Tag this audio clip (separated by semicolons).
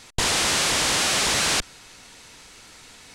White; noise; tracker